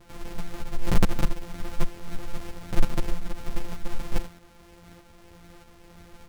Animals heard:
American Robin, Wood Thrush